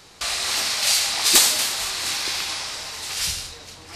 Someone trims a Christmas tree as I walk past into the grocery store with the DS-40 recording.
store, field-recording, saw, tree, trimmer